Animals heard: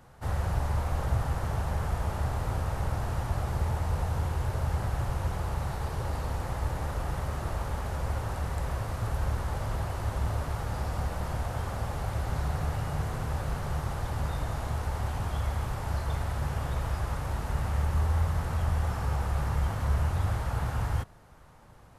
Gray Catbird